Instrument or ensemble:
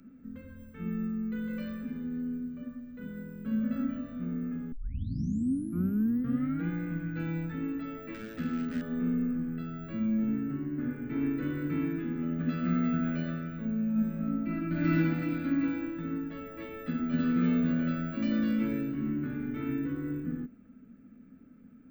solo piano